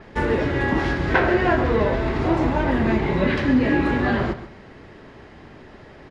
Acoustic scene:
cafe